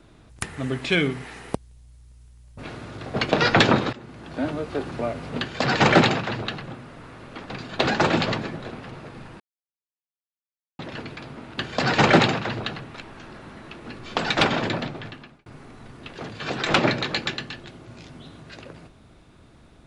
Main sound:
lawn mower